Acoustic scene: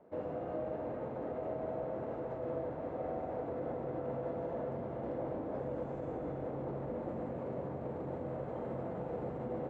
subway